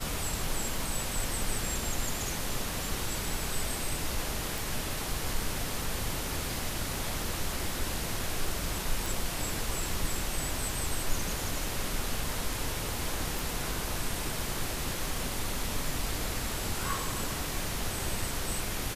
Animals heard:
Common Raven, Golden-crowned Kinglet